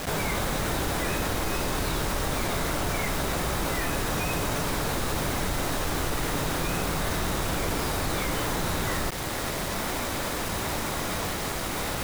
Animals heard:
Yellow-backed Oriole